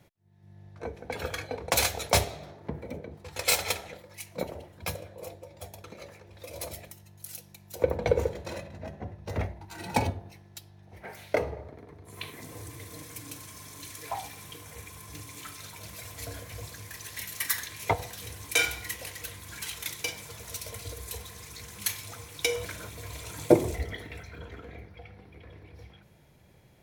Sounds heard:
cutlery dishes, running water